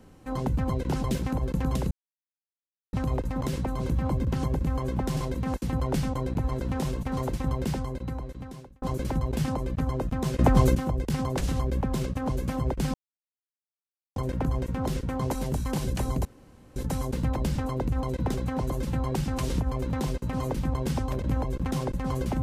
bomm boom
beat, hip, hop, rap, RB, sample, song, souldancediskostreet